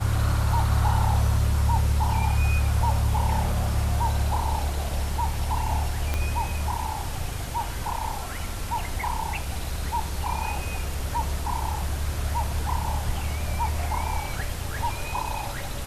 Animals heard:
Blue-naped Mousebird, Ring-necked Dove